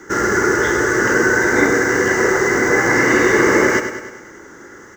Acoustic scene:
subway